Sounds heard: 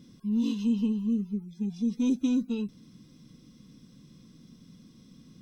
laughter, human voice